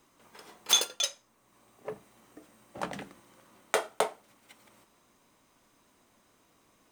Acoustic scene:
kitchen